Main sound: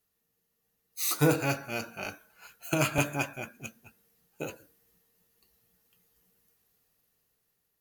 laughter